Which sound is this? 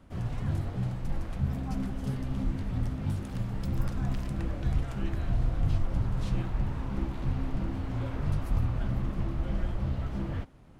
This is a recording I got sat outside a retro clothes shop on Portobello Road in London. Distant music combined with the market and people walking past creates a busy scene with the busy road that runs over the top of the market giving a nice base to fill out the recording.
Urban, Talking, Portobello-Road, Traffic, Multicultural, Market, Busy, town, London, Field-recording, Street, Portobello-Market, Portobello, Free, shops, City